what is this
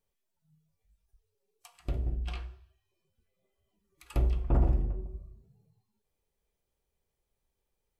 Air and a Door
Door making sound by wind
air, ambient, noise, wind